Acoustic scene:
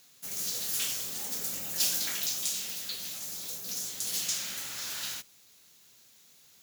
restroom